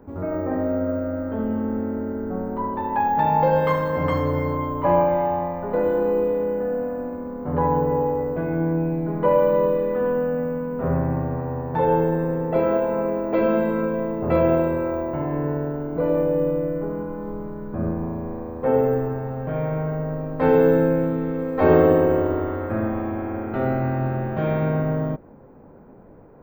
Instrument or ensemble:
solo piano